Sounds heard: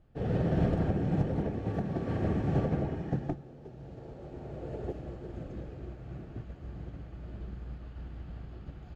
vehicle